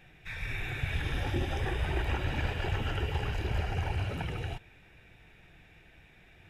Ah-5 Near Exhaust 1
Recording of the exhaust on an Ah-5 freeflow helmet at about 16m. Ah-5 is the mdern version of a Siebe Gorman or a Mark V. Audio taken from a GoPro H4 Black.